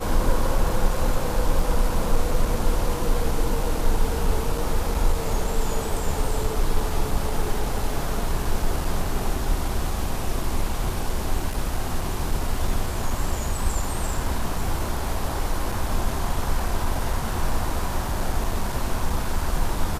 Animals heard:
Blackburnian Warbler